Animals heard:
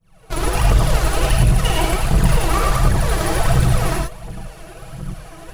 Canada Goose